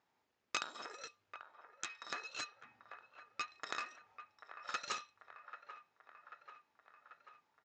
Sonido de una taza rozando con otro objeto hecho de cerámica
Cups, Roce, Tocar